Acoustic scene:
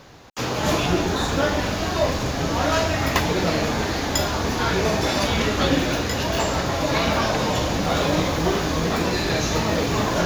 crowded indoor